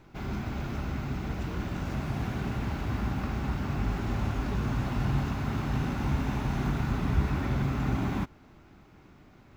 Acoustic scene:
street